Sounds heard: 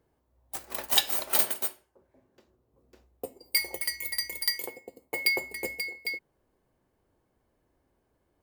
cutlery dishes